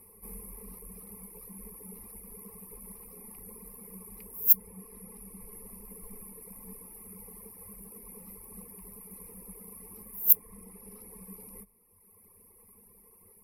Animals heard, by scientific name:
Poecilimon affinis